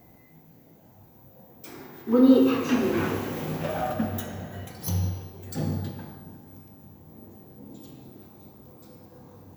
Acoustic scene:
elevator